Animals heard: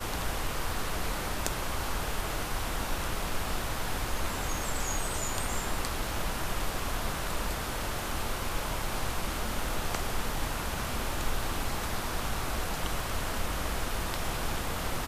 Blackburnian Warbler